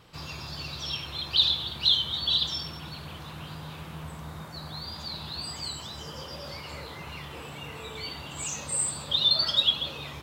Kelburn 6pm Sunday,